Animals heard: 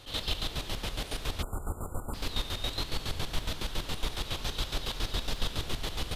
Eastern Wood pewee, Mourning Warbler, Ovenbird